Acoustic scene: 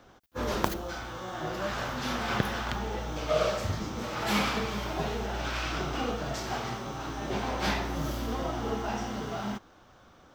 crowded indoor